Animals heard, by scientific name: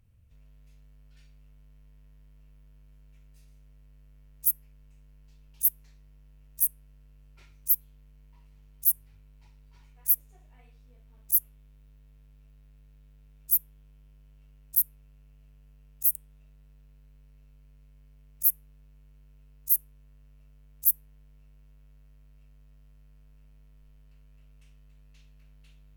Eupholidoptera uvarovi